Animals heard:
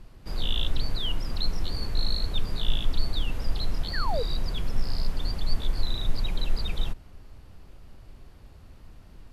Eurasian Skylark